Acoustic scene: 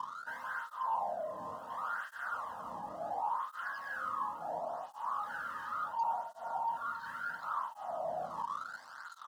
restaurant